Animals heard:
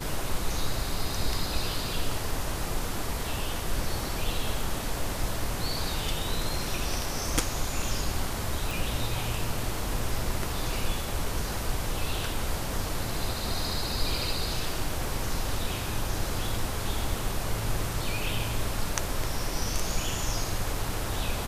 Eastern Wood pewee, Northern Parula, Pine Warbler, Red-eyed Vireo